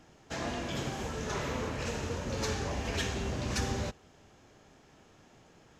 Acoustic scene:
subway station